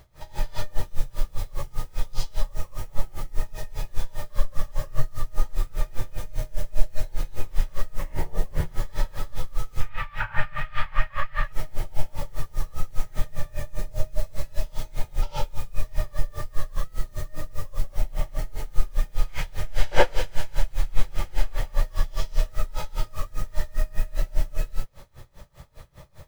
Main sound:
mosquito